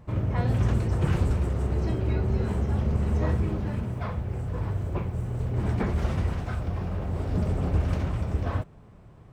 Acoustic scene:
bus